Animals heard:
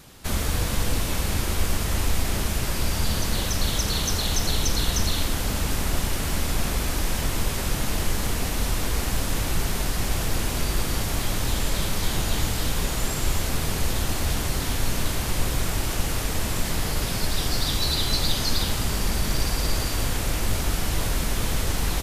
Black-throated Green Warbler, Cedar Waxwing, Dark-eyed Junco, Ovenbird